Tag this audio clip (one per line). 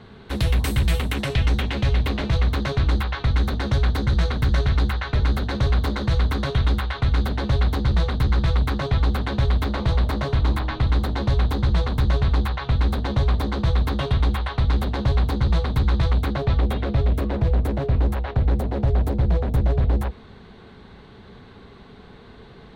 electronic
rave
dance
acid